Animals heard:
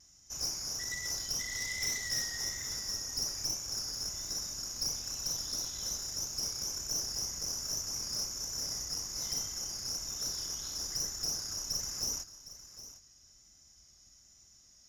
Black-faced Antthrush, Buff-breasted Wren, Dusky-capped Greenlet, Hauxwell's Thrush, Plumbeous Pigeon, Yellow-margined Flycatcher